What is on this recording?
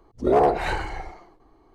A powerful low pitched voice sound effect useful for large creatures, such as orcs, to make your game a more immersive experience. The sound is great for attacking, idling, dying, screaming brutes, who are standing in your way of justice.
Orc, RPG, Speak, Talk, Vocal, Voice, Voices, arcade, brute, deep, fantasy, game, gamedev, gamedeveloping, games, gaming, indiedev, indiegamedev, low-pitch, male, monster, sfx, troll, videogame, videogames